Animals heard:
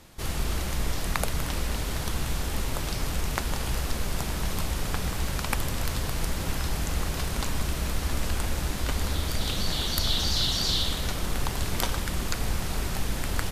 Ovenbird